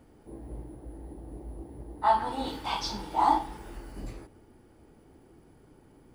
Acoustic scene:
elevator